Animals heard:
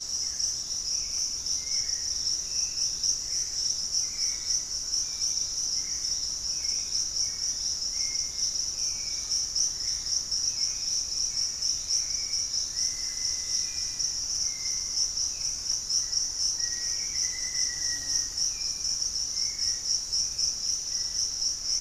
Black-faced Antthrush, Fasciated Antshrike, Hauxwell's Thrush, Thrush-like Wren, White-throated Woodpecker